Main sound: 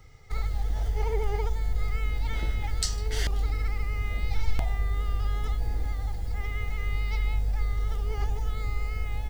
mosquito